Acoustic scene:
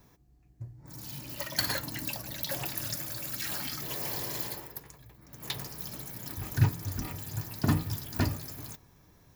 kitchen